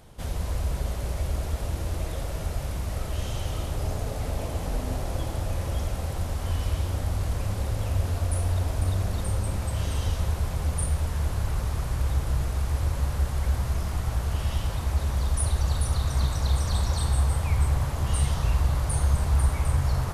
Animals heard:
Gray Catbird, Ovenbird, unidentified bird